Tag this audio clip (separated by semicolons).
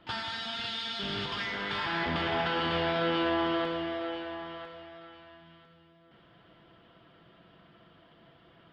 electronic; wah-wha; wah